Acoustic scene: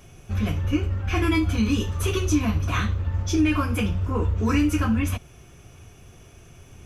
bus